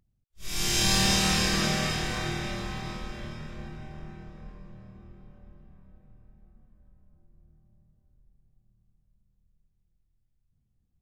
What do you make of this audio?
Horror Cinema 7 2014
After sitting through a couple of hours watching ghost hunting shows I had the sudden urge to create this... Made with NI Prism and processed through Alchemy.
Sorry. No EVP's on this one.